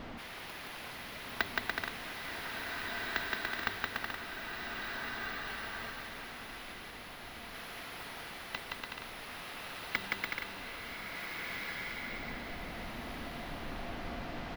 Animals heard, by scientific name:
Poecilimon hamatus